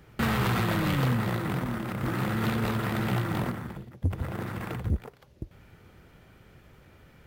Digit Drill
digital, fx